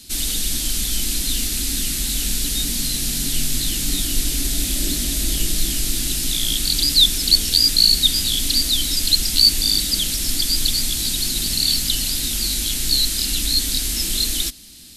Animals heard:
Eurasian Skylark